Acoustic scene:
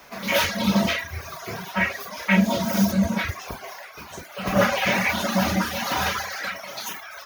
restroom